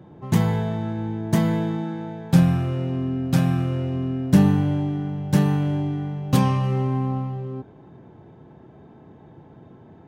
This is my first guitar sample! i hope you like it!
So, i did not record this, but made it on garage band. i first used my keyboard to input raw notes and finalized and put them into order later on. Also, the recording consists into 3 pieces. Chords(Low), Mid-range notes(Mid), and 2 notes together(high) and i put them all three together. Listen, and i hope you like this! :D